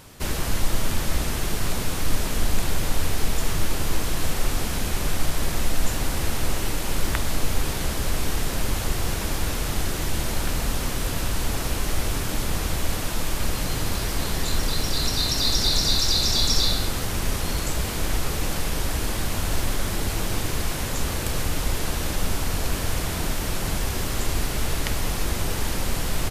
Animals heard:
Ovenbird, Yellow-rumped Warbler